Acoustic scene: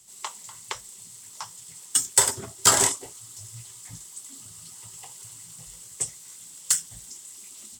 kitchen